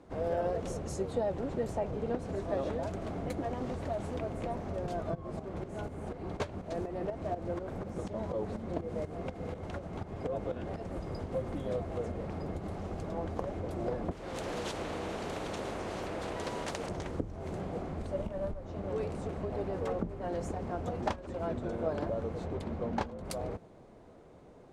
airplane int cabin light calm movement settling preparing for takeoff Montreal, Canada
airplane, cabin, calm, int, light, movement, preparing, settling, takeoff